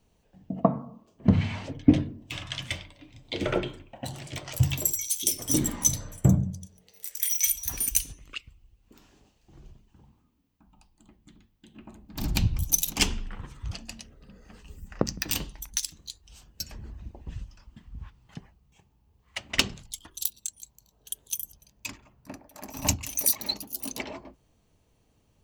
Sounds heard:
door open close, footsteps, keychain, wardrobe drawer open close